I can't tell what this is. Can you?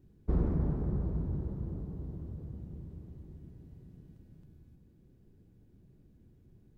Low pitched boom noise + reverb
reverb, design, big, boom